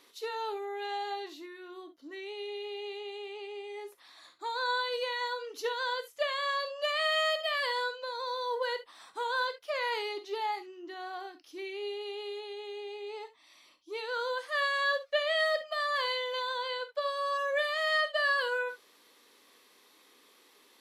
Are You Happy Original Song
Singer, Girl, You, Sing, actress, Original, Female, Voice, Song, Human, Woman, Are, actor, Happy